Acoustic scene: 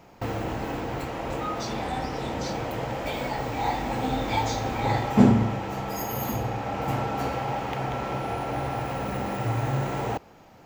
elevator